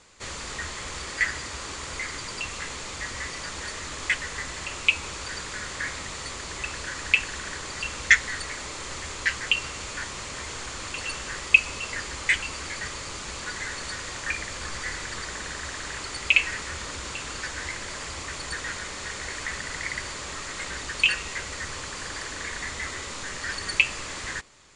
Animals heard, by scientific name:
Boana bischoffi, Sphaenorhynchus surdus